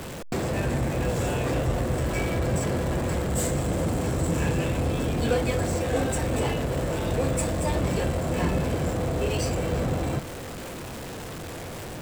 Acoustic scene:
subway